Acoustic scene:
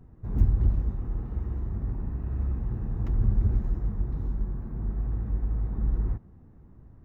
car